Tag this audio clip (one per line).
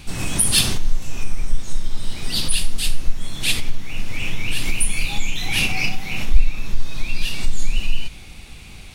ambient
America
birds
Central
environment
field-recording
forest
insects
jungle
monkeys